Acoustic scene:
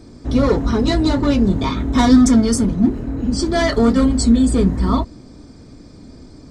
bus